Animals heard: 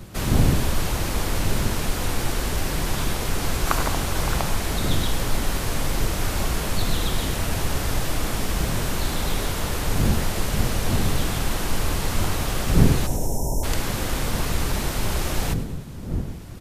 American Goldfinch